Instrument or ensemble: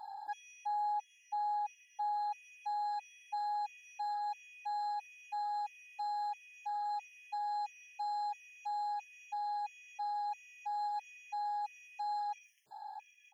baroque alto recorder